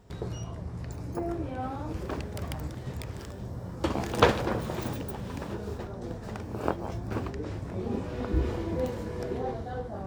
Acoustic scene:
crowded indoor